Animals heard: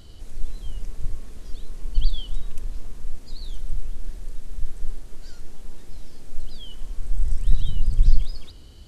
Hawaii Amakihi